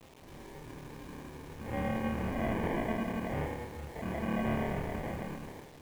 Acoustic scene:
restroom